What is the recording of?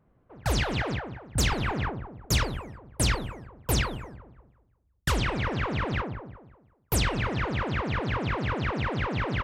SCI FI GUN
I created sound in Synth1/EQ. Tell me in comments, where used my sound (Please)
animation, blaster, game, gun, movies, sciencefiction, scifi, soundeffects, soundtv, tvseries, videogame